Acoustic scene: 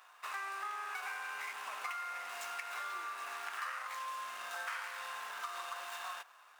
cafe